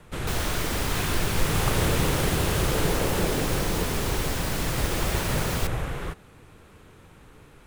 On the gravel beach in Le Havre, France